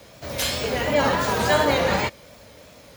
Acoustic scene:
cafe